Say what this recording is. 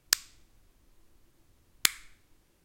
electric toothbrush switch
Pushing on and off a switch from an electric toothbrush. Very clicky. Recorded with AT4021s into a Modified Marantz PMD661.
button, toggle, switch, click, foley, sound-effect